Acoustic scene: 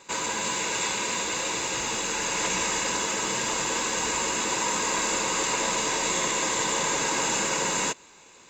car